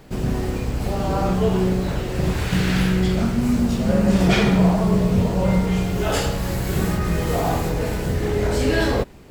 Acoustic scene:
restaurant